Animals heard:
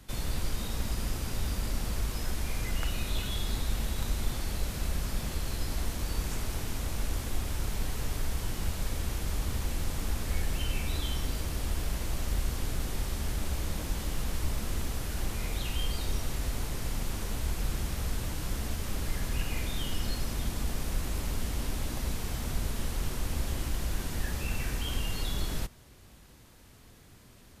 Swainson's Thrush, Winter Wren